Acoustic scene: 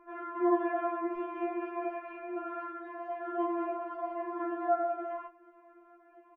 crowded indoor